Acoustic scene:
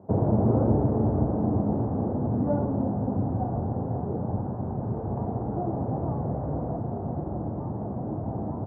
residential area